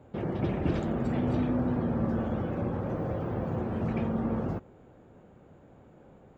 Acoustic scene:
bus